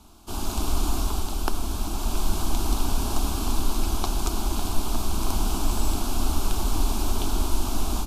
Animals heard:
Golden-crowned Kinglet